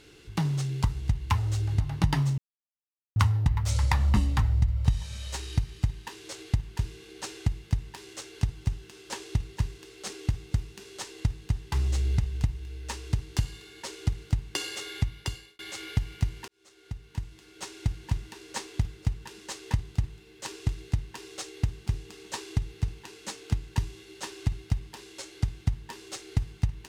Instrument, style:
drum kit, latin